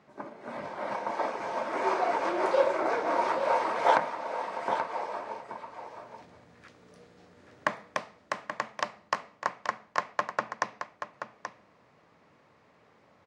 Sonic Postcard AMSP Aisha Edu
AusiasMarch, Barcelona, CityRings, SonicPostcard, Spain